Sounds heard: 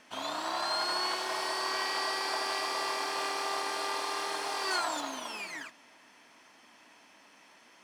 domestic sounds and home sounds